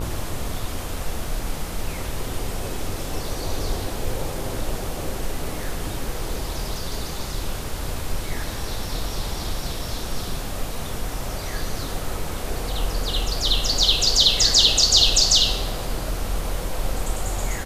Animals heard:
Chestnut-sided Warbler, Ovenbird, Unknown, Veery